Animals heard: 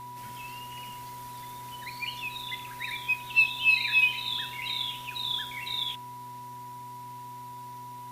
Sulphur-breasted Bushshrike, White-browed Robin-Chat